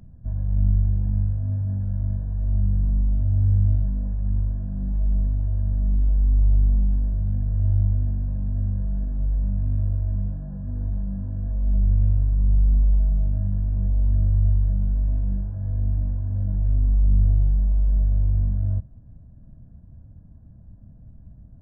Spooky Ambiance #4
horror, eerie, ambiance, spoooky